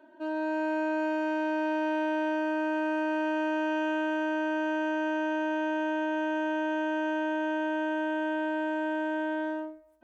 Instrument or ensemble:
alto saxophone